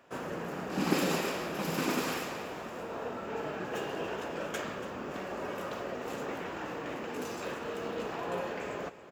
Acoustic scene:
crowded indoor